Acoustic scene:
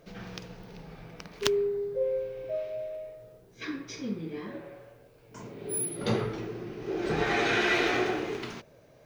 elevator